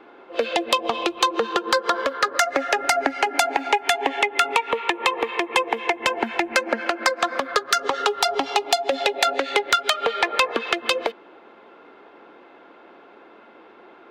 Synthetic Guitar Pluck (180 BPM)
A pluck made on Serum.
Plucked, Guitar, Celtic-Harp, Pluck, Hop, Music, Strings, Bass, Melody, String, BPM, Live, Loop, Ethnic, Hip, Faux, Drums, Electronic, Acoustic, Nylon, Koto, Snickerdoodle, Harp, Beat, Funk, Drum